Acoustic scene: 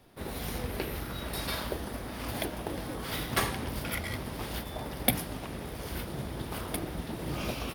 subway station